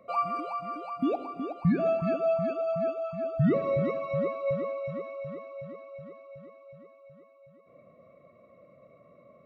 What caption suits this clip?
Ode To John Carradine
Thought it might work as a drop-in for others.
ambient, electronic, loop, sci-fi, soundscape, synth